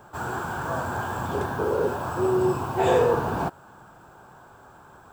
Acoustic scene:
residential area